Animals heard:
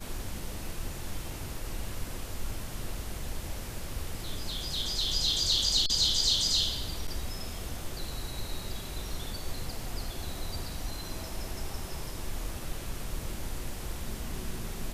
Ovenbird, Winter Wren